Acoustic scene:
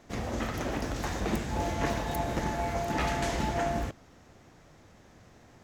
subway station